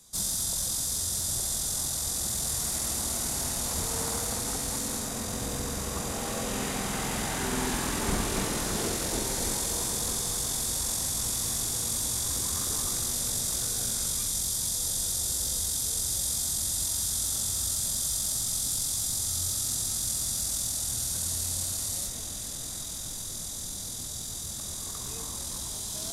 0370 Cicada helicopter
Cicada, helicopter, traffic and some people walking around a talking in Korean.
20120716